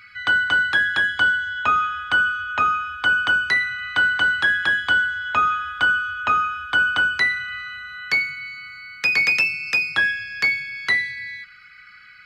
puppet music box recreated
remember to wind that music box everyone
fnaf, puppet, music-box